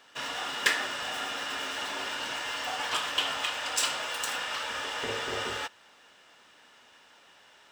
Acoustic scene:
restroom